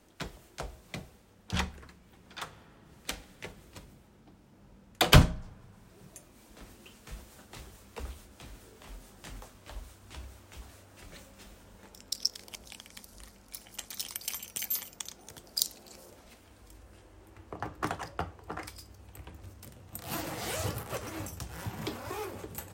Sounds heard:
door open close, footsteps, keychain